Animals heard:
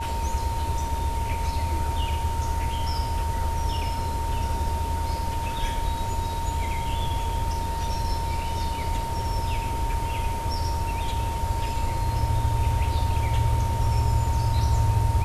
Gray Catbird, Red-winged Blackbird